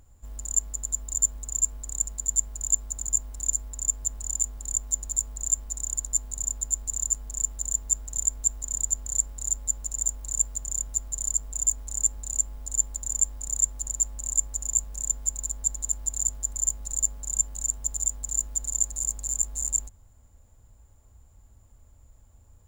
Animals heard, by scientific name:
Zvenella geniculata